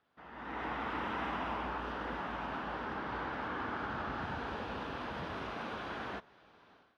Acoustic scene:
street